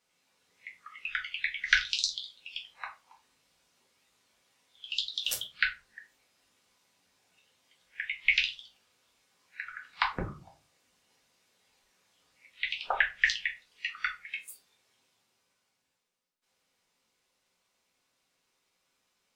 Bats 1st August 2013
bats, location-recording, Nature